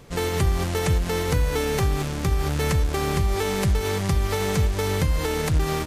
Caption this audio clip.
FL Amazing Melody Loop 3 Version2
amazing, tone, simple, fl, short, music, library, effect, cool, great